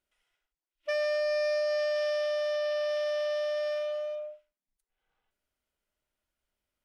Part of the Good-sounds dataset of monophonic instrumental sounds.
instrument::sax_tenor
note::D
octave::5
midi note::62
good-sounds-id::5028